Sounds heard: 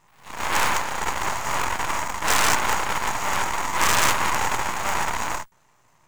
engine